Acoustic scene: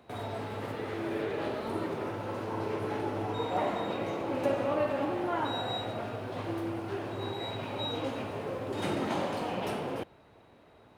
subway station